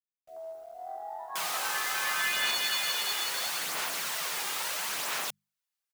a tinkley synth buildup
build, synth, Tinkley